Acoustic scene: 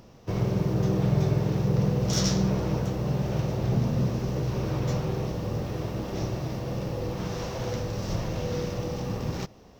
elevator